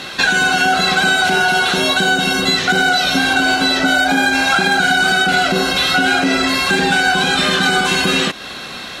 Chinese Ritual music for ghost festival 1
Recorded at a ritual performed in a public housing estate during Chinese Ghost Festival. I guess it is to pray for the prosperity of the area. Recorded on iPhone SE with Zoom iQ5 and HandyRec.
Chinese-ritual-music, field-recording, Ghost-festival, Hong-Kong, Suona